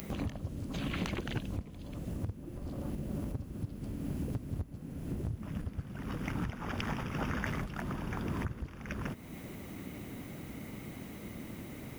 Ambience MonstersBelly 00
A dark and creepy ambience loop sound to be used in horror games. Useful for being trapped inside a giant evil monster, or having a nightmare.
ambience, epic, fantasy, fear, frightening, frightful, game, gamedev, gamedeveloping, games, gaming, horror, indiedev, indiegamedev, rpg, scary, sfx, terrifying, video-game, videogames